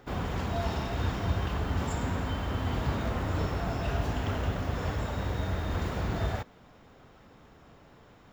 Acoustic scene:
subway station